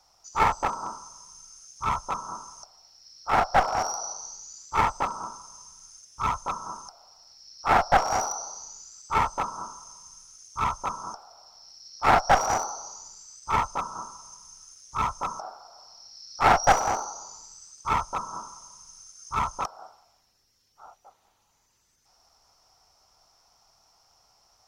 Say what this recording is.
preseknal shepot
A synthesized rhythmic whisper. Equipment used: E-Mu Ultraproteus.
breath, electronic, loop, whisper